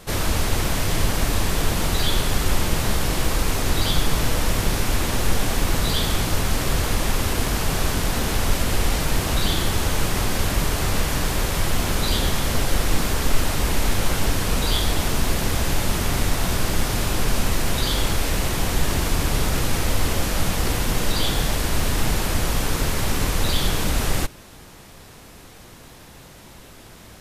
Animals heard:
Yellow-bellied Flycatcher